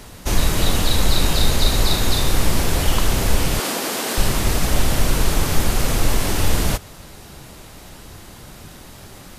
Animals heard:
Ovenbird, Red-eyed Vireo